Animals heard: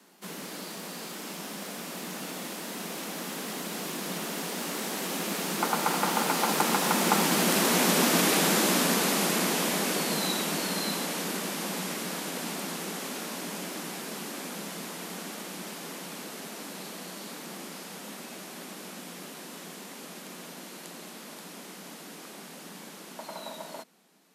Black-throated Blue Warbler, Yellow-bellied Sapsucker